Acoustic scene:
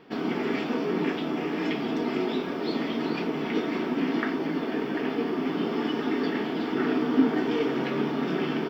park